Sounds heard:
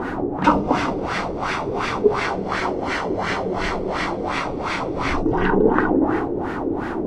water tap and faucet, domestic sounds and home sounds